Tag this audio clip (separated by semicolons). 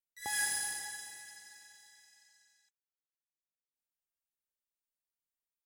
effect; gameaudio; sfx